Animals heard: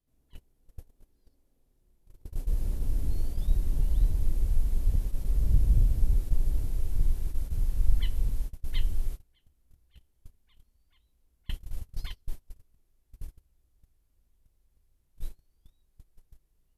Hawaii Amakihi